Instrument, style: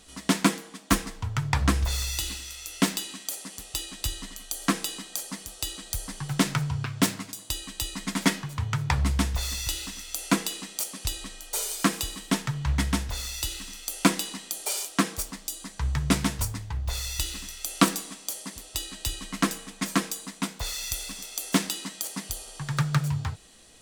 drum kit, afrocuban